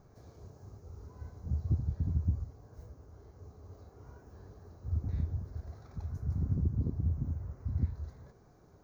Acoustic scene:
park